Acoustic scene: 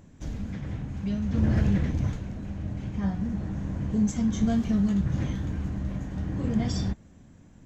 bus